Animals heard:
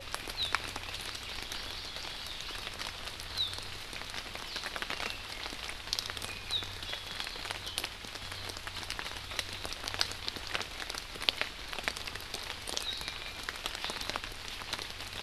Hawaii Amakihi, Iiwi